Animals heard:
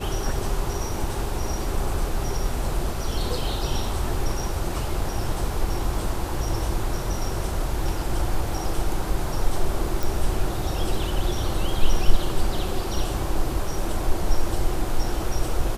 Mourning Warbler, Ovenbird, Purple Finch